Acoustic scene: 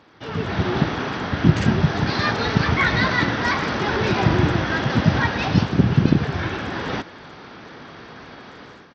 residential area